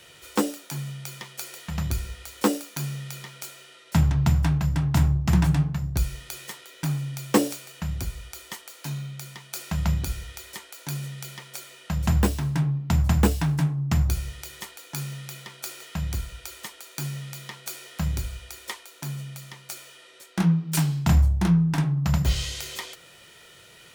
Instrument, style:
drum kit, latin